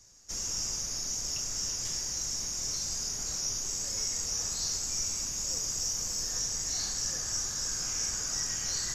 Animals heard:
Black-faced Antthrush, Hauxwell's Thrush, Mealy Parrot, Plumbeous Antbird